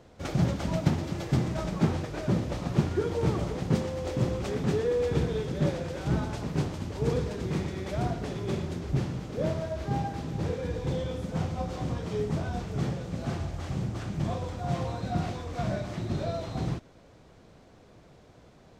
samba rehearsal
Samba batucada rehearsal before starting the parade at the Berlin Carnival of Cultures May 2010(Karneval der Kulturen). Zoom H2
bateria, batucada, bloco, carnaval, carnival, escola, escola-de-samba, karneval, percussion, rio, rio-de-janeiro, samba, samba-groove